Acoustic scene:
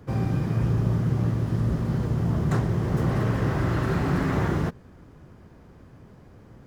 subway